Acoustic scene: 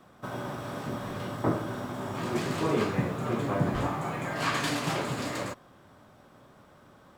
cafe